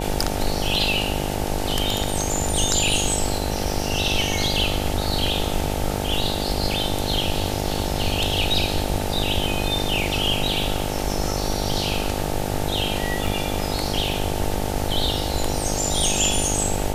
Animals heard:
Black-throated Blue Warbler, Blackburnian Warbler, Chestnut-sided Warbler, Ovenbird, Red-eyed Vireo, Wood Thrush